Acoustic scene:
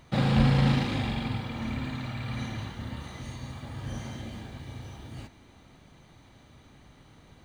street